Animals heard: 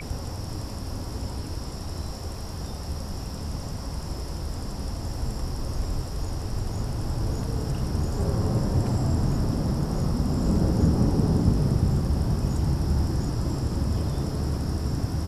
Cedar Waxwing